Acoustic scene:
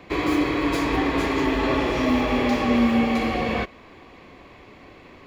subway station